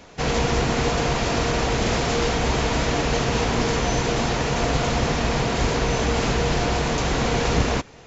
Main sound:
fan